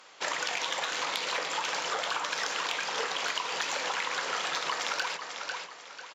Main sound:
pump